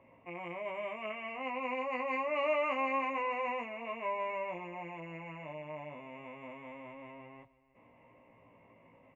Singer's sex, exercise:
male, scales